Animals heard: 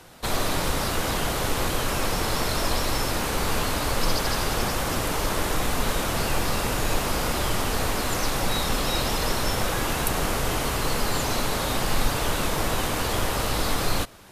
Mountain Chickadee, Yellow-rumped Warbler